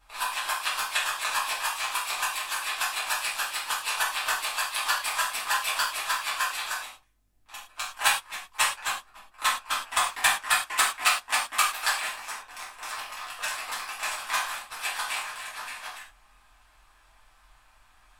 Matchbox shaking-20120410-024934
Matchbox shaking and tapping. Recorded with Tascam DR-40 internal mic Stereo X-Y.